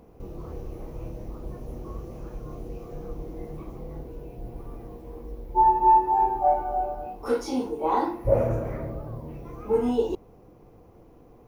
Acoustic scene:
elevator